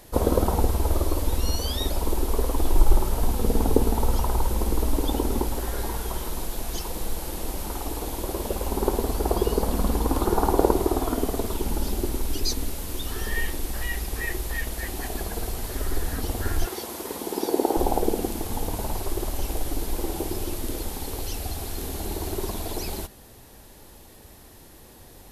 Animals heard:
Erckel's Francolin, Hawaii Amakihi